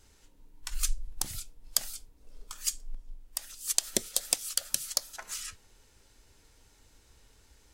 Dog scratching on a door